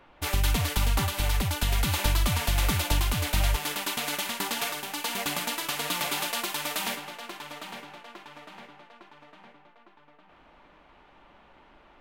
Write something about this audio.
Psy Trance Loop 12
The loop is made in fl studio a long time ago